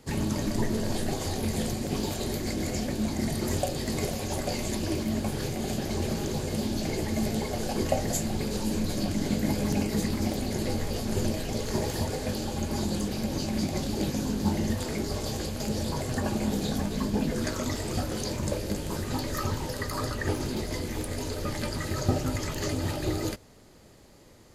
recording of water running down the bathtub drain after the bath
organic rhythms are emerging out of one another as the water is whirling down and getting less in volume as the whirl changes in speed and volume and resonance with the metal tub and the drain tube
recorded with a stereo microphone on minidisc the microphone left dangling and turning over the water to create random panning
bath, bathroom, bathtub, drain, gargle, maelstrom, tube, water, whirl